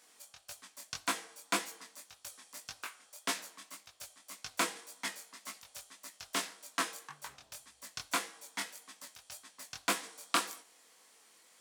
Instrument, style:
drum kit, rock